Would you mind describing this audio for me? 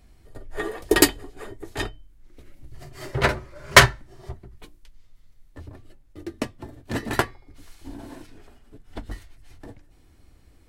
Pots and pans brutally wrestling each other for the glory of the Kitchen God. Just kidding, it's just me hitting them against each other.